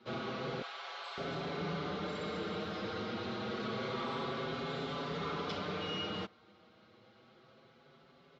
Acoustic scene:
subway station